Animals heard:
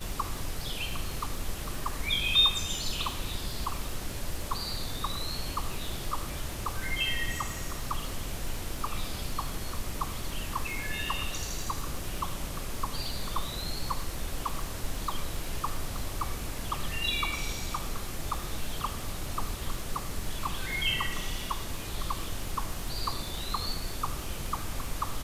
Eastern Wood pewee, Red-eyed Vireo, Unknown Mammal, Wood Thrush